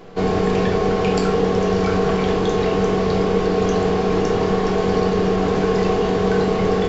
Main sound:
pump